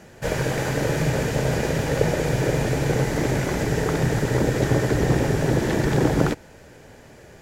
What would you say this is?
boil water
Temperature slowly rises. At around 70 degrees there is this funny wishling